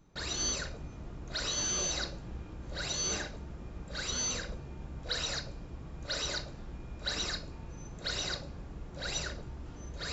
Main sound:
slide rail